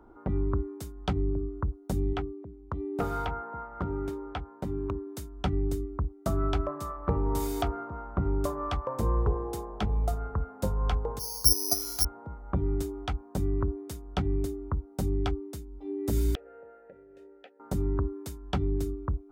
Sunrise Session
It's sunrise & the party is slowly winding down.